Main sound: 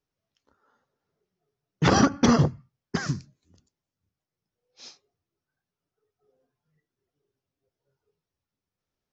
cough